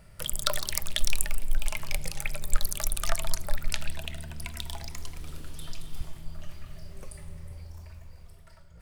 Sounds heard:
liquid